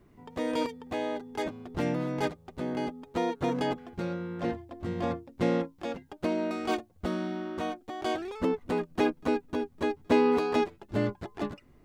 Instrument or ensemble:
acoustic guitar